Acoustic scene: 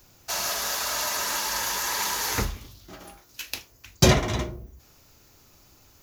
kitchen